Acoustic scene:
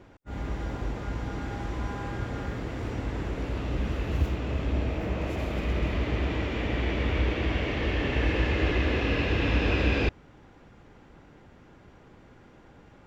subway station